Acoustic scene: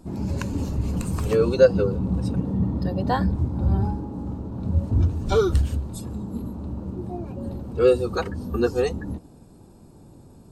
car